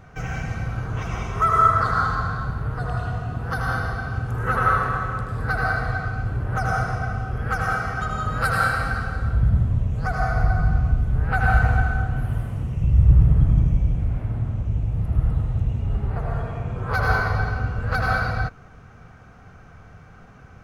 Barking Geese echo
goose, honking, honk, pond, quack, geese